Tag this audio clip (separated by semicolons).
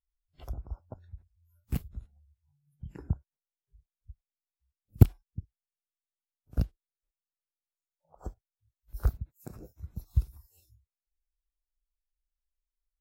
phone; mobile-phone; fumble